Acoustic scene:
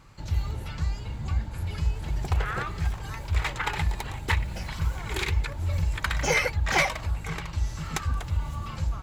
car